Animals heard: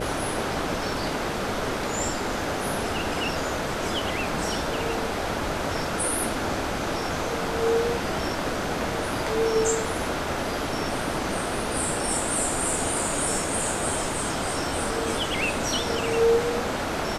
Buff-throated Saltator, White-eared Ground-Sparrow